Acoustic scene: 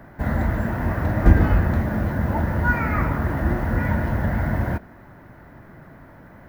residential area